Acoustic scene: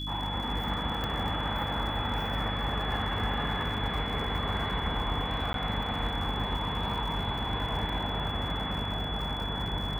street